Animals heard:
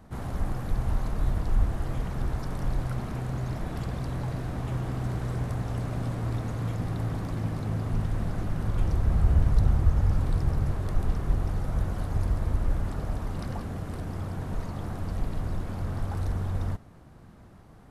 Common Grackle